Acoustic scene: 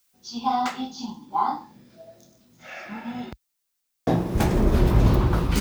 elevator